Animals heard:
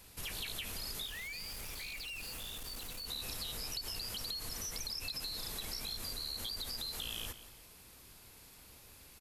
Chinese Hwamei, Eurasian Skylark